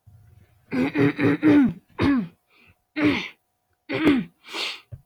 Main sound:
throat clearing